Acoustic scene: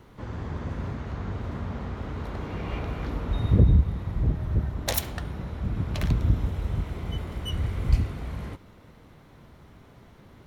residential area